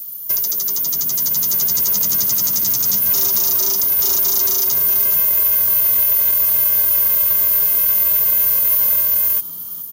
Maxtor Atlas 10K V - 10000rpm - FDB
A Maxtor server hard drive manufactured in 2006 close up; spin up, and spin down.
machine, disk, motor